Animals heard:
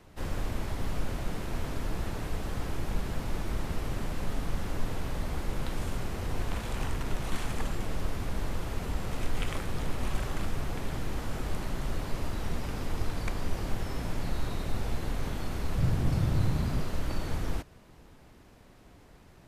Winter Wren